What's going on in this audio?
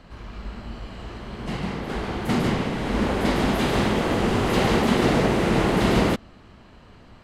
New York City NYC R Train arrives and leaves
I think this was recorded at the 28th Street Station in Manhattan
MTA, metro